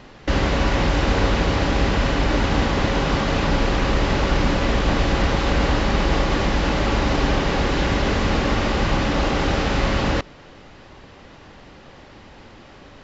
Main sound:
fan